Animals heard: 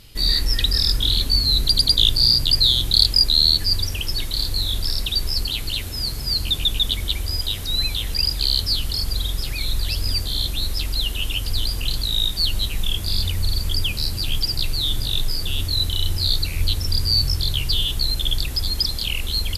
Erckel's Francolin, Eurasian Skylark, Hawaii Elepaio